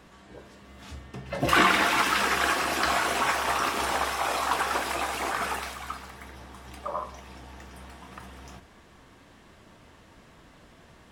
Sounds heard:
toilet flushing